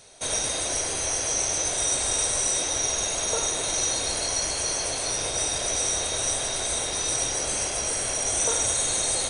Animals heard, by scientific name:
Boana faber